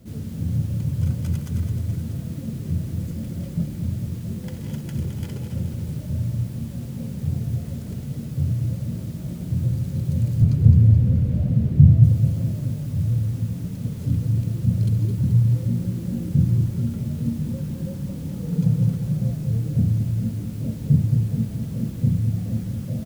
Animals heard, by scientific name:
Eumodicogryllus bordigalensis